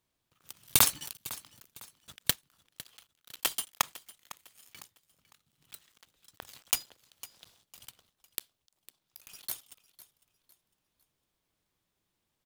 Crack glass
Sound of cracking glass.
crack, glass